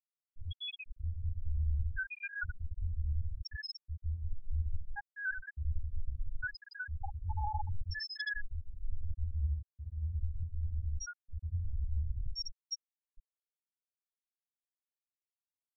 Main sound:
mosquito